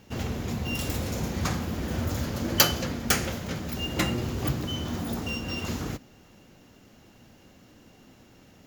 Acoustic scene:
subway station